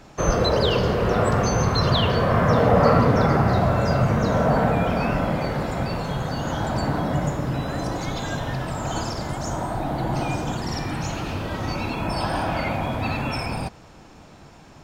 Park Ambient Berlin Pankow
Recorded on a sunny afternoon at Berlin Pankow Park.
Lots of bird sounds, kids playing in the background and people chatting. 2 Airplanes and churchbells at the end.
Park, Public, Town, Parksounds, Urban, People